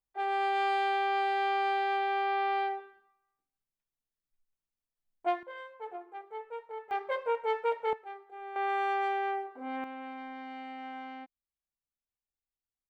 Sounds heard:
brass instrument, musical instrument, music